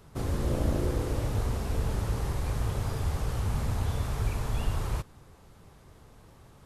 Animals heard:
Gray Catbird